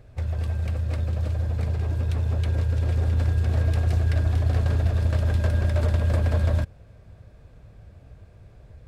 Panssarivaunu ohi / Tank passing by and reversing back on sand, tracks creaking
Panssarivaunu ajaa ohi ja peruuttaa takaisin hiekalla. Telaketjut kitisevät.
Paikka/Place: Tanska / Denmark / Naestved
Aika/Date: 06.10.1999
Field-recording, Finnish-Broadcasting-Company, Panssarivaunut, Soundfx, Tanks, Tehosteet, Telaketjut, Tracks, Yle, Yleisradio